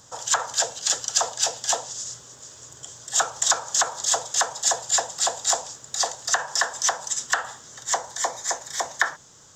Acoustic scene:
kitchen